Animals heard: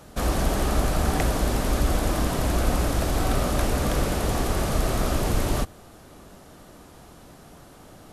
Canada Goose